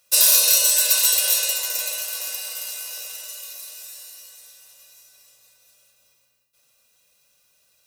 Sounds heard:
hi-hat, cymbal, percussion, musical instrument, music